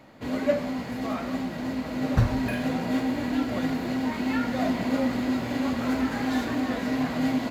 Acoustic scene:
cafe